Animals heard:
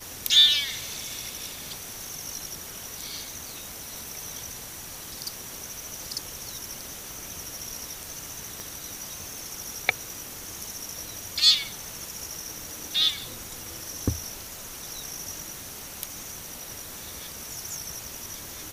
Egyptian Goose